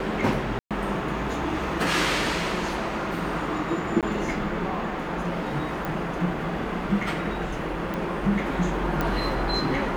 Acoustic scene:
cafe